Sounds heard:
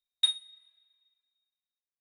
chime, bell